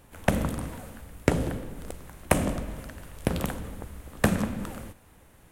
Askeleet salissa / Echoing steps in a hall back and forth, boots with metal heels, stony floor
Mies kävelee rauhallisesti edestakaisin nahkasaappailla, metallikannat, linnan kaikuvan salin kivilattialla. Välillä kääntymiset.
Paikka/Place: Suomi / Finland / Hämeenlinna
Aika/Date: 25.11.1991